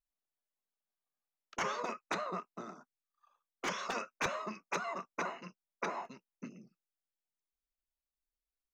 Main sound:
cough